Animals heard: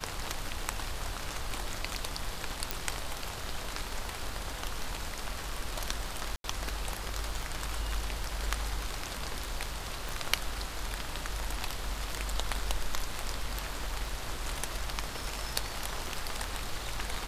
Black-throated Green Warbler